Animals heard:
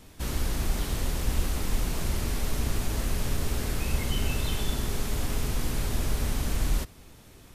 Swainson's Thrush